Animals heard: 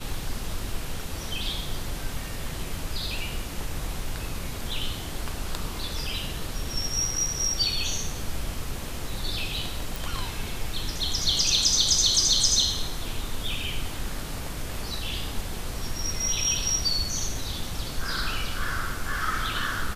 American Crow, Black-throated Green Warbler, Ovenbird, Red-eyed Vireo, Yellow-bellied Sapsucker